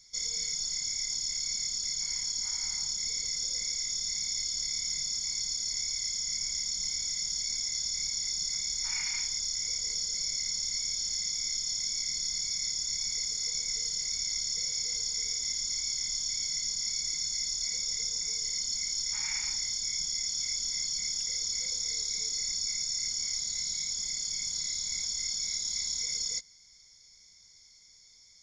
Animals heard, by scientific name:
Boana albopunctata